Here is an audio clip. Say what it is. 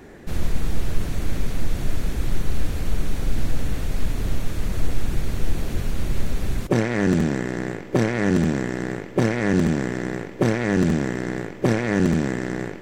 tv channel noise
noise, white